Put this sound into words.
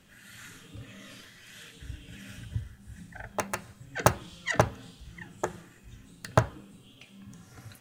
Door Sqeeks 1
This is squeaks from a wooden cabinet door.
Door, Long, Metal, Small, Squeak, Wood